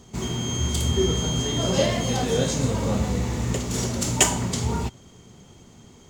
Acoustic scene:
cafe